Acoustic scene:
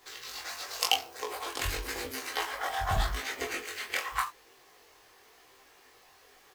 restroom